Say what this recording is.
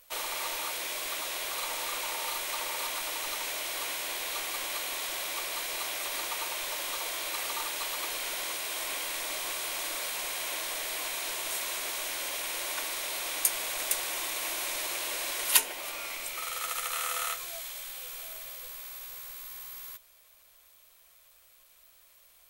ibm personal system 2 power on self test bootstrapping power off
This is IBM personal system 2 computer powering on, tthen POST, bootstrap and lastly power off.